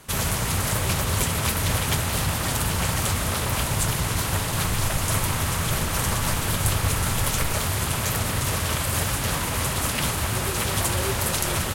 Thunderstorm Rain 2
Storm from my balcony.
shower, raining, rainy, thunder, overcast, thunder-storm, rain, thunder-shower, thundershower, storm, lightning, thunderstorm, weather